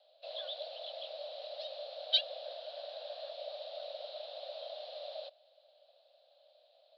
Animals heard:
Erckel's Francolin, Hawaii Amakihi, House Finch